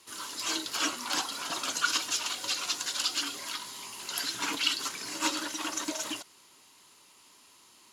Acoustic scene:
kitchen